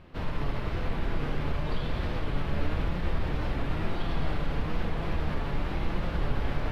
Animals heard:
Yellow-bellied Flycatcher